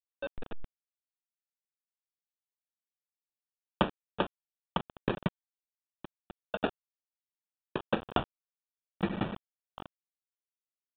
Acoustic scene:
kitchen